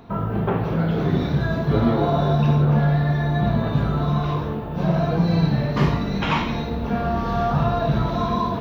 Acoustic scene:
cafe